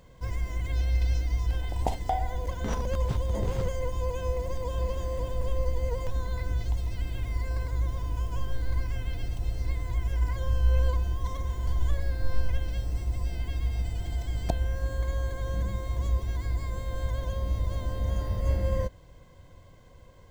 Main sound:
mosquito